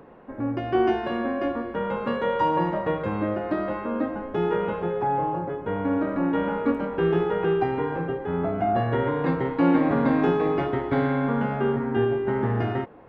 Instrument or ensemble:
solo piano